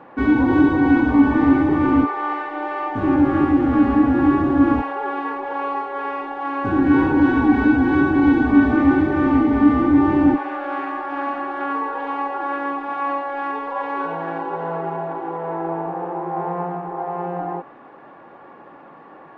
air ambience could be used ona movie or a song intro or watevers clever cheers!
ableton-live, synth-air, synth-brass